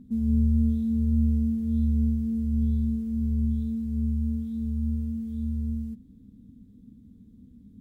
Singing Bowl (Deep Sound)
Nice deep sound of a Tibetan singing bowl soft mallet
Ambient, Audacity, Garageband, home, homerecording, iPhone11, meditation, mindfulness, Monk, Software